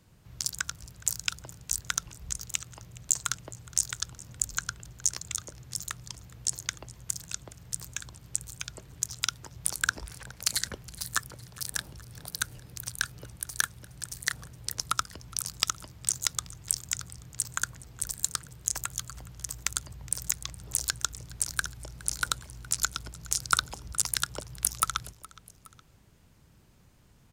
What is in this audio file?
ASMR Mouth Sounds 1
Relaxing ASMR mouth sounds
sounds, relax, saliva, mouth